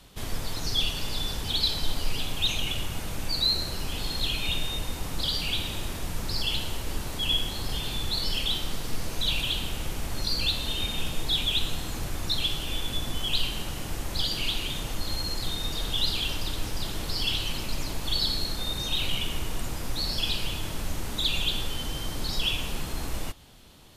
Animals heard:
Black-capped Chickadee, Chestnut-sided Warbler, Ovenbird, Red-eyed Vireo